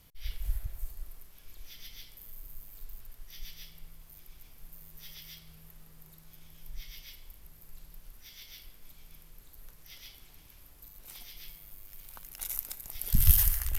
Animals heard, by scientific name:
Pterophylla camellifolia